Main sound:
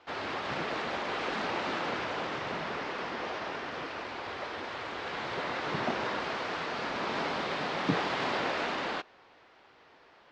waves